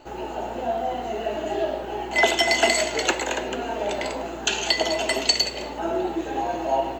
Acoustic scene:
cafe